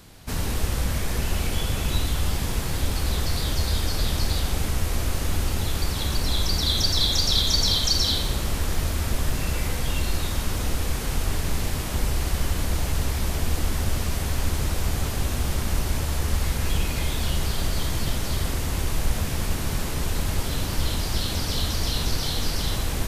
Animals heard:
Ovenbird, Swainson's Thrush